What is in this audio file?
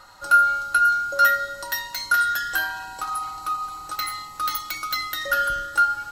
Found a half-broken wind-up rotating christmas tree music box... thing...
Left channel is mid, right is side.
To do this manually you should separate the channels to two mono tracks, duplicate the side track and invert the duplicate. Pan the side tracks hard left and right, and mix with the mono mid channel.
Or use a plugin to do it for you :D
lofi, creepy, children, musicbox, music-box, lo-fi, christmas